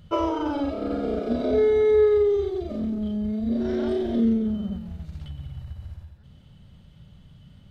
Processed Exuberant Yelp Howl 1
This is a processed version of the Exuberant Yelp Howl in my Sled Dogs in Colorado sound pack. It has been time stretched and pitch shifted. The original sound file was the happy cry of an Alaskan Malamute. Recorded on a Zoom H2 and processed in Peak Pro 7.
bark, dog, howl, husky, Malamute, moan, pitch-shift, sled-dog, time-stretched, wolf, yelp